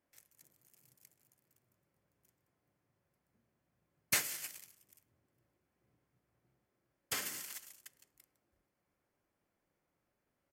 Water drops on a hot surface
Water drops on a hot ceramic cooktop.